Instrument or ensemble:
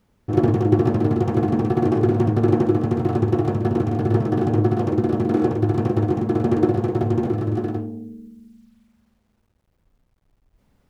tom